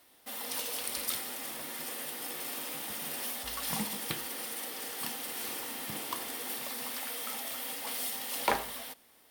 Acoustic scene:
restroom